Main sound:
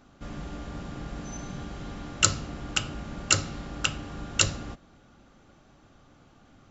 valve